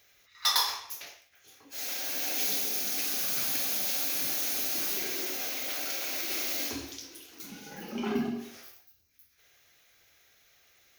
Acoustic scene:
restroom